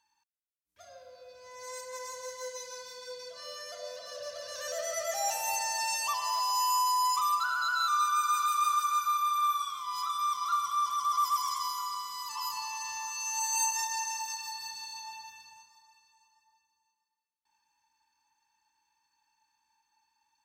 DiZi Chinese Flute Sample 2
flute, chinese, relaxation, dizi, asian, instrument, new, relaxing, age